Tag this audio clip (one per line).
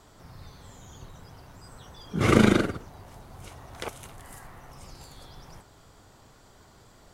horse
field-recording
animal
snort